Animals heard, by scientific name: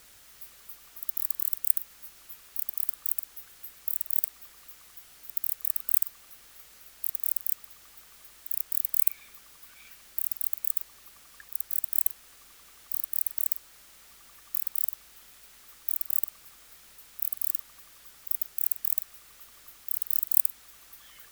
Barbitistes yersini